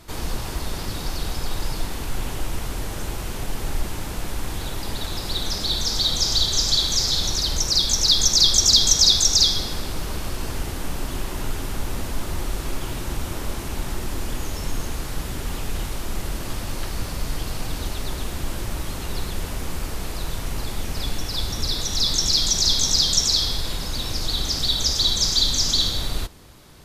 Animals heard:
American Goldfinch, Brown Creeper, Ovenbird